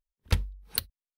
Window Close
Shutting my window c3000
Lock, Window, Click, Close, Shut